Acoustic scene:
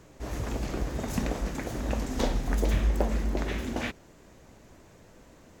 subway station